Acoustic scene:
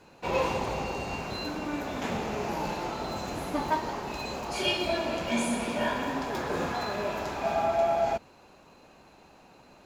subway station